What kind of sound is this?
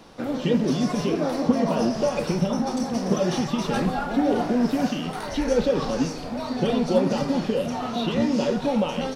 Mixture of megaphone loop sound in chinese street (Songpan)